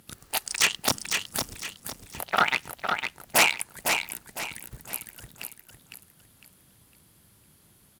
Egg crack and pulp
Miked at 4-6" distance.
Egg cracked and emptied into a ceramic bowl; pulp squished between fingers.
crack, egg, eggshell, fluid, food, gelatinous, oozy, pulp, slick, Squish